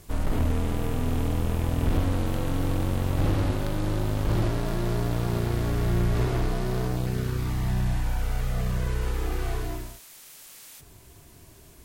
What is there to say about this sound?
A series of feedback noises created with the open-source software LMMS and recorded with Audacity.